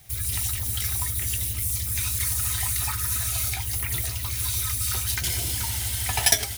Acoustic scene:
kitchen